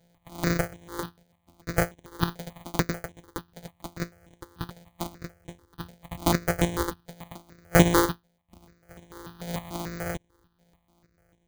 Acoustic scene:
kitchen